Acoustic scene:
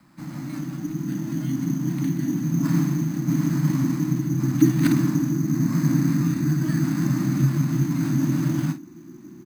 subway